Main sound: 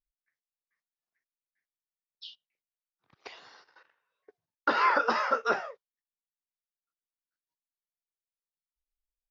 cough